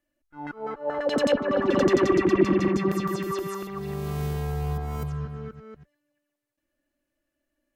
Synth In
Recorded from the Synthesizer
intro, synthesizer